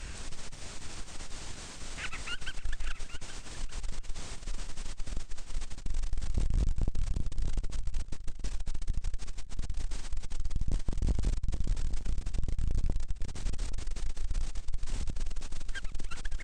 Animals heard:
Band-rumped Storm-Petrel